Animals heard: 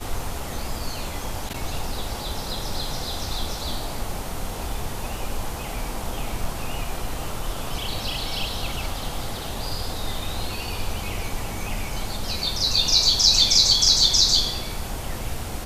American Robin, Black-and-white Warbler, Eastern Wood pewee, Mourning Warbler, Ovenbird